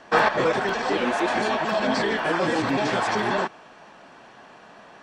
Game On TV 1-2
Three rowdy American football fans (Two men, 1 woman) watch a Steelers game in a medium sized living room. Camera microphone, Stereo.
Sports, TV, Viewers, Football, Cursing, Cheering